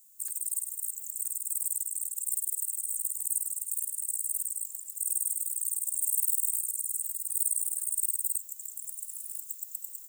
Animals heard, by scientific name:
Tettigonia viridissima